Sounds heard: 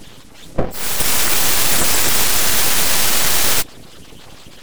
footsteps, running water